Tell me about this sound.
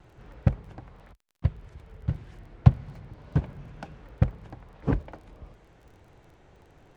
Footstep Loop
Sound Record in a church natural reverb,
by, Phil, walking, Victor, feet, foot, steps, wood, Pirooz